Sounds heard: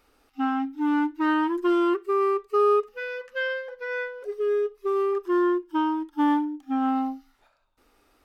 wind instrument and woodwind instrument, musical instrument, music